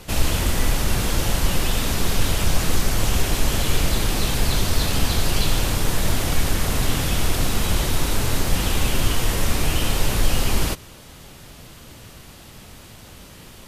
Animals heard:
Ovenbird, Red-eyed Vireo